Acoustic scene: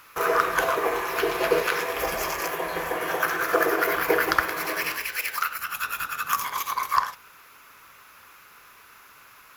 restroom